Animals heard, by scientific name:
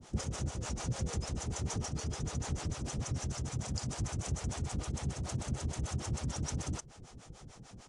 Tettigettalna argentata